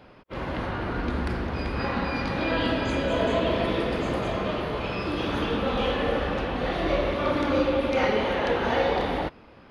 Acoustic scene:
subway station